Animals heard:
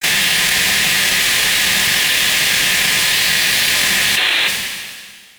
Song Sparrow